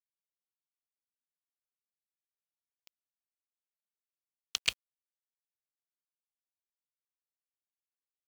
1. ballpoint clicking
ballpoint pen clicking
CZ, Czech, Panska